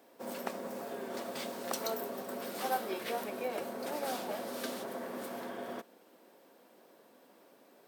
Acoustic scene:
bus